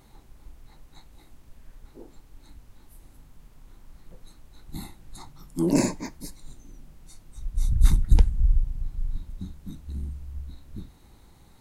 Sniffing Dog 2
Jack Russell dog sniffing.
animal, dog, eat, eating, food, jack-russell, nose, smell, sniffing